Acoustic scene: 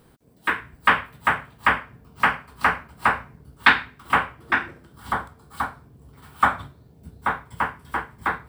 kitchen